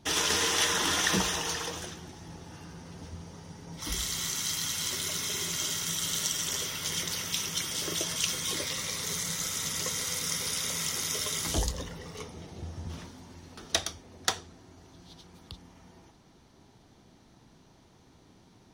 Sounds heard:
light switch, running water, toilet flushing